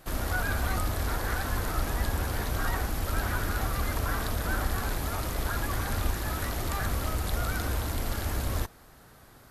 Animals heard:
unidentified bird